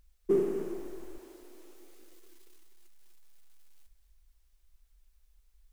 Tonic Electronic Tom
This is an electronic tom sample. It was created using the electronic VST instrument Micro Tonic from Sonic Charge. Ideal for constructing electronic drumloops...
electronic, drum